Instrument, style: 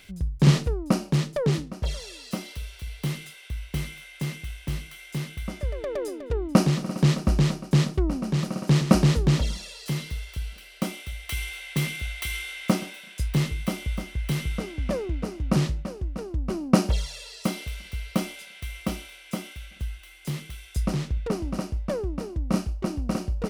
drum kit, latin